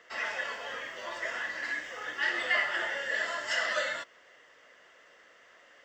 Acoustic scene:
crowded indoor